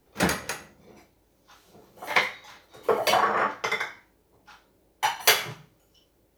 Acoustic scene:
kitchen